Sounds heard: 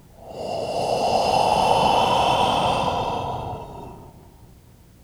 breathing, respiratory sounds